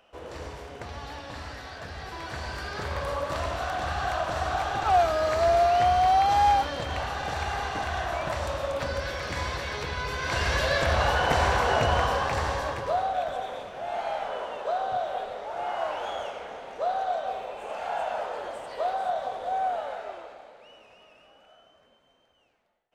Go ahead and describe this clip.
New York Islanders Score Goal, December 2011
Ambiance as the New York Islanders scored a goal at Nassau Coliseum sometime in December 2011. Recorded with a Zoom H4N.
field-recording, goal, hockey, horn, sports